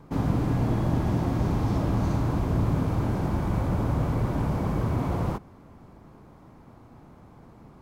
Tractor in Field
A tractor in a nearby field, somewhere outside of Scarborough.- Recorded with my Zoom H2 -
farm, machinery, motor, tractor, vehicle